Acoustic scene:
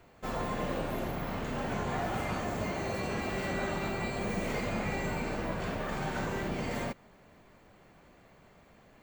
cafe